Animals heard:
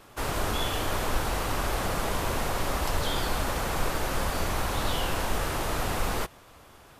Blue-headed Vireo